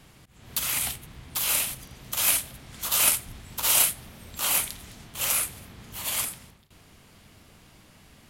Sand picking shovel
Picking sand with a sandbox shovel.
child, playground, sand, sandbox, shovel